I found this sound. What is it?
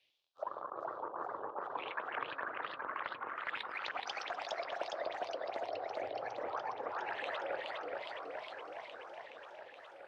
delphiz H2O MOUTH SHAKE 2
Delphi is shaking water in his mouth!
fx, h2o, mouth, noise, shake, shaker, water